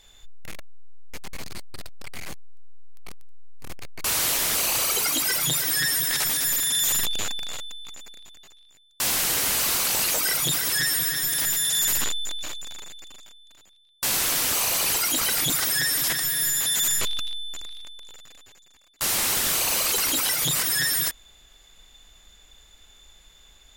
Cyber Noise - GrainSynth
Noise generated with GrainSynth